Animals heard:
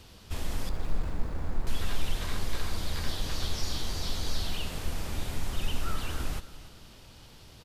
American Crow, Ovenbird, Red-eyed Vireo